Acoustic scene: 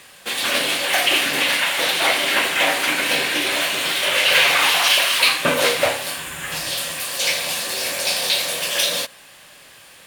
restroom